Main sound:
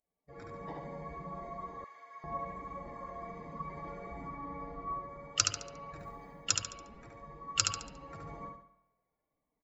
valve